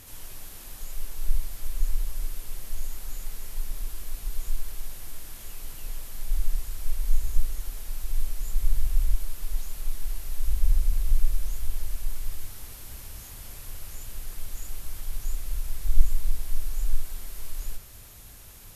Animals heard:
White-crowned Sparrow